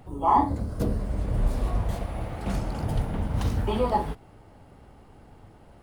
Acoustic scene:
elevator